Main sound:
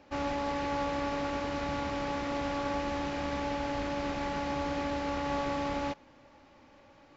fan